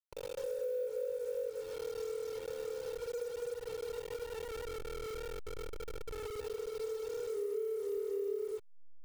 Just a creepy phone sound... as if you dialed a number and your brain was sucked into the phone world for a moment... then you woke up to line disconnect sound.
creepy, phone